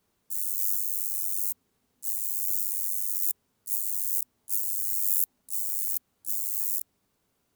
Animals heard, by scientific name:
Roeseliana roeselii